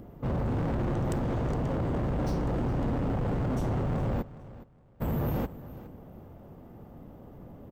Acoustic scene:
bus